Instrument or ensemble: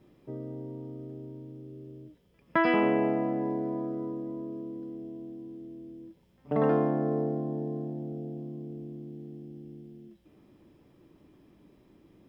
electric guitar